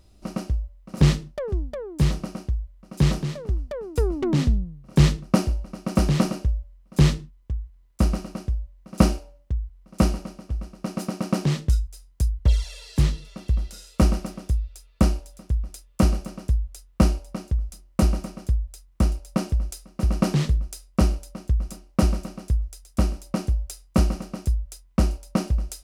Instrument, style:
drum kit, dance